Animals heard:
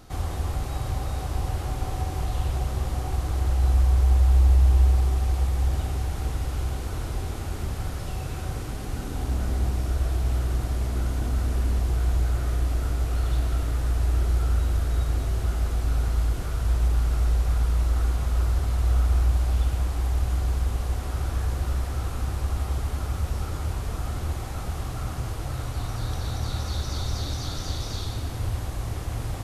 American Crow, Ovenbird